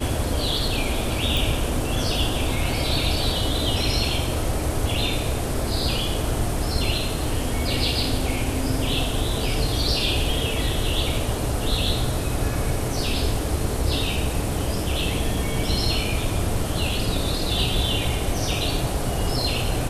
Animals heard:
Red-eyed Vireo, Veery